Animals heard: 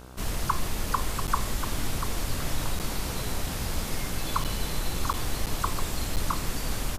Eastern Chipmunk, Winter Wren